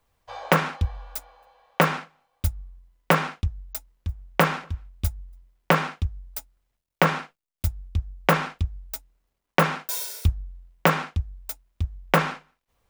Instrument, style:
drum kit, rock